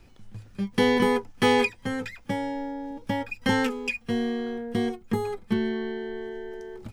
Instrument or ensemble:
acoustic guitar